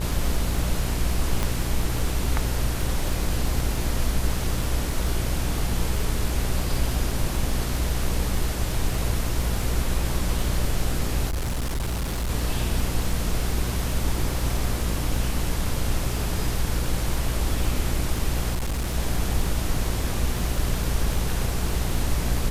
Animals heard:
Black-throated Green Warbler